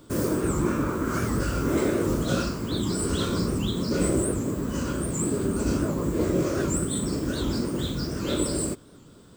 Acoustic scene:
park